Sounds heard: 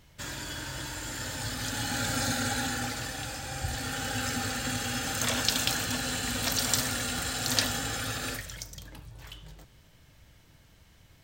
running water